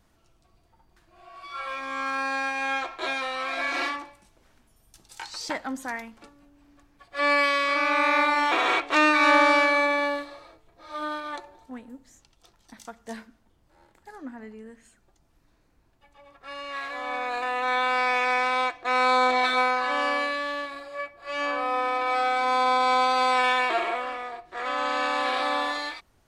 I recorded as 2 females and myself took turns playing and torturing a violin.
bowed, improvized, violin